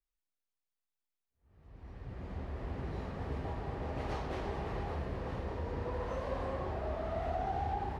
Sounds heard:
train, rail transport, vehicle